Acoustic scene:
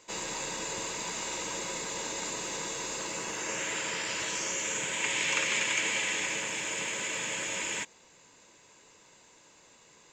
car